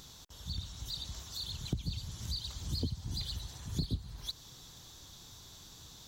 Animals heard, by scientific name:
Neotibicen tibicen